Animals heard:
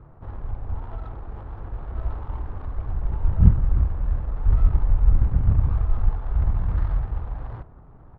Canada Goose